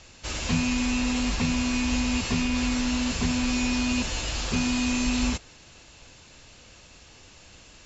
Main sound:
slide rail